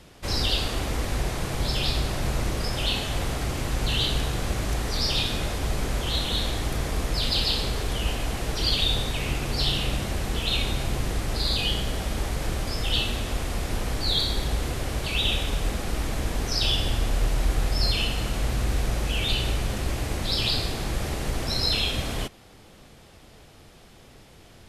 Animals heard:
Red-eyed Vireo